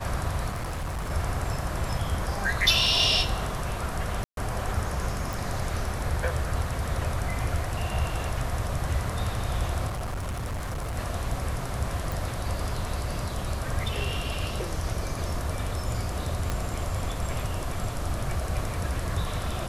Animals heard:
Red-winged Blackbird